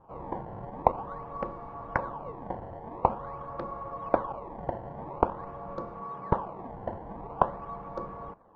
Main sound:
valve